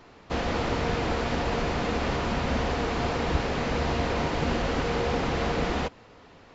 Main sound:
fan